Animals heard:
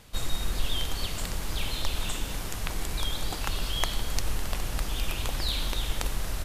Black-capped Chickadee, Red-eyed Vireo